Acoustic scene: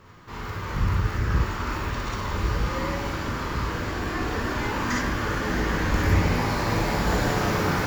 street